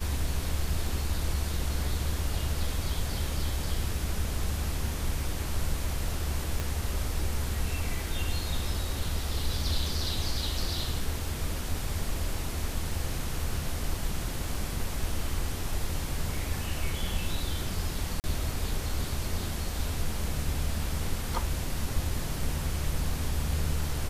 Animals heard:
Hermit Thrush, Ovenbird, Swainson's Thrush